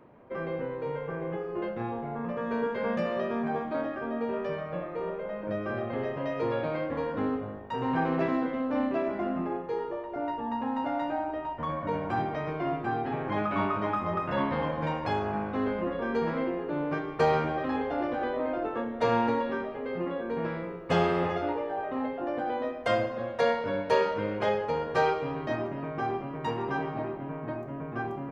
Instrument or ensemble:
solo piano